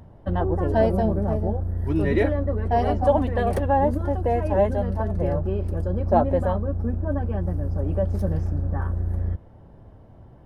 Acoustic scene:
car